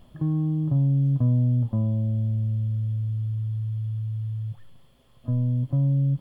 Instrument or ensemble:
electric guitar